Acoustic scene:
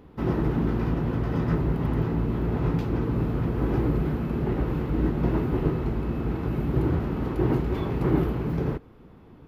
subway